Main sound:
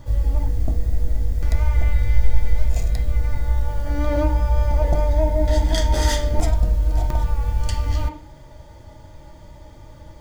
mosquito